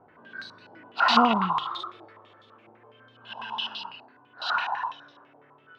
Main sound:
sigh